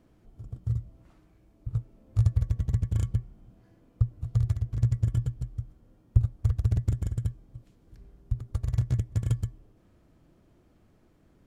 I scratch the microphone with my nails.